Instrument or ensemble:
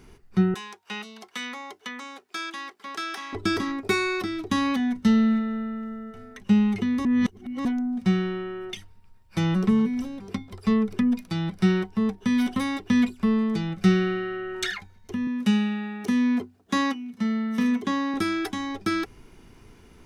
acoustic guitar